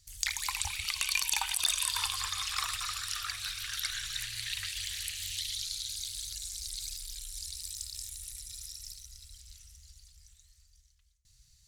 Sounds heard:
liquid